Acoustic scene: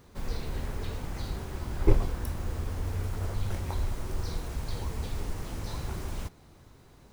park